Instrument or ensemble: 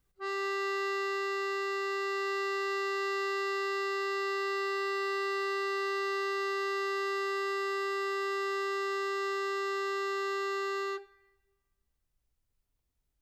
accordion